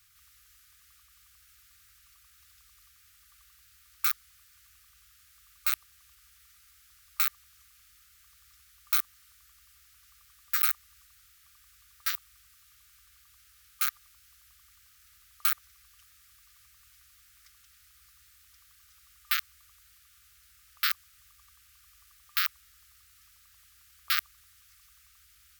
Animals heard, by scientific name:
Poecilimon zimmeri